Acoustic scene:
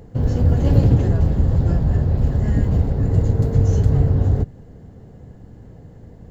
bus